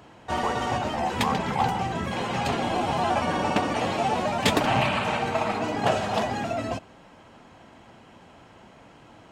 Pinball Hall Of Fame 2
Sounds from the Pinball Hall Of Fame in LAs Vegas.
arkade, game, pinball